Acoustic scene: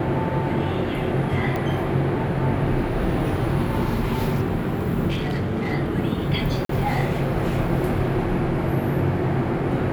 elevator